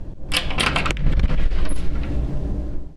closet door open
closet, door, open